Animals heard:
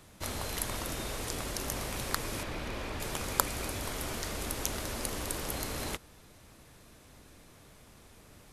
White-breasted Nuthatch